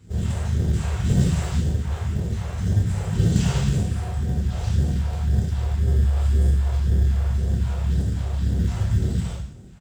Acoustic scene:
bus